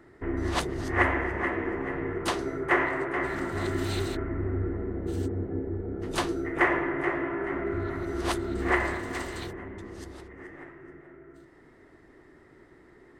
AlienXXX Remix (tools2)
Will basically be remixing/mangling Freesounders uploads no matter the genre into dark atmospheres.
Hardware - ESX1
Software - Alchemy, Eventide Blackhole (reverb), and FM8 FX.